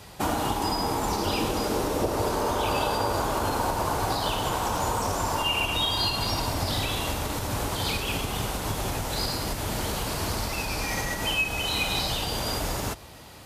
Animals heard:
Black-throated Blue Warbler, Black-throated Green Warbler, Blackburnian Warbler, Hermit Thrush, Red-eyed Vireo, Unknown